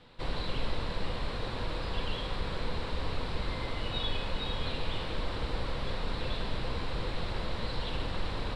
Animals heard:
Hermit Thrush, Red-eyed Vireo